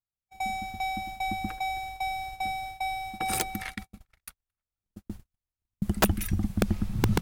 Various Int. Car Noises
Car noises. Dings, windows, door open close
door, close, window, open, car, dink